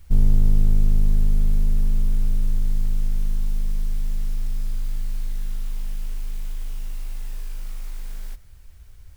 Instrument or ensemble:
fm piano